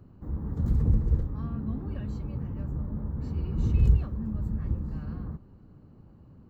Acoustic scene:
car